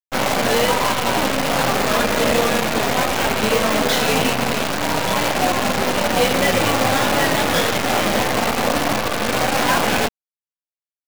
Food court, mall, plaza del sol